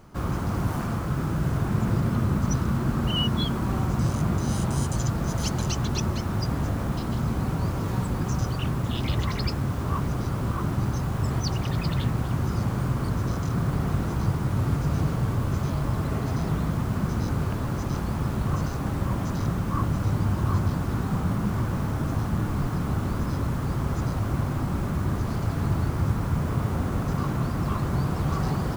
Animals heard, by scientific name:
Gomphocerus sibiricus